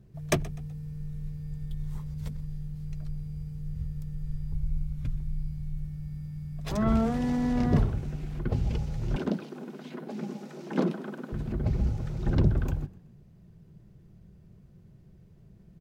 Turning on and off the wiper and the soap liquid jet.